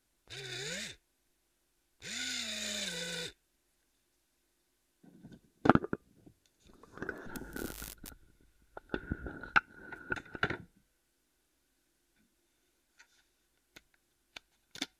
Playing with an electromotor close to the mic